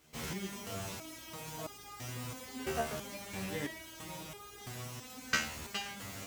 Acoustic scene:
restaurant